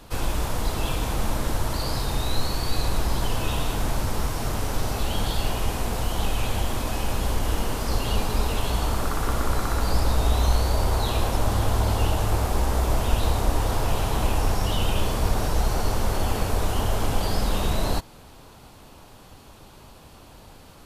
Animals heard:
Black-throated Green Warbler, Blue Jay, Downy Woodpecker, Eastern Phoebe, Eastern Wood pewee, Red-eyed Vireo, Scarlet Tanager